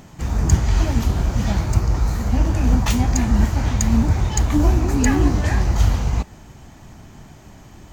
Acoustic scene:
park